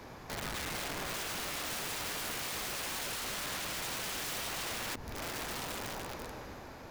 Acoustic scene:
subway station